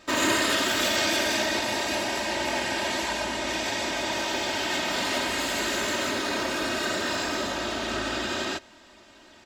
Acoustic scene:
street